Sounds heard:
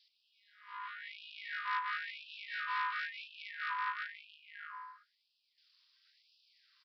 brass instrument, musical instrument, music